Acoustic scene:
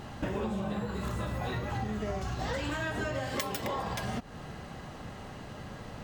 restaurant